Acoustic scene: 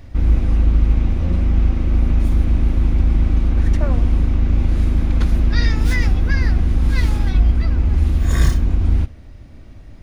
car